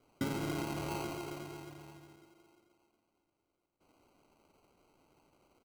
A lot of effort and time goes into making these sounds.
A string hit you might hear during a dramatic moment in a movie, show or video game. Or a radio play? Or a podcast? YOU DECIDE!
Produced with Garageband.